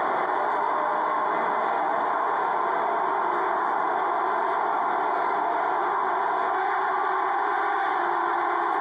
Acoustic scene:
subway